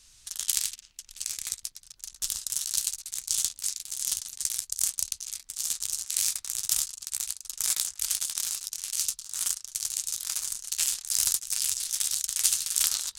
Glass marbles being shuffled around in cupped hands. Dry, brittle, snappy, glassy sound. Close miked with Rode NT-5s in X-Y configuration. Trimmed, DC removed, and normalized to -6 dB.
glass, hand, marble, shuffle